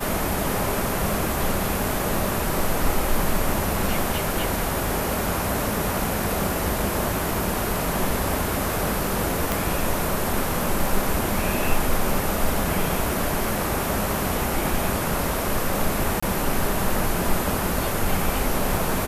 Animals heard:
Clark's Nutcracker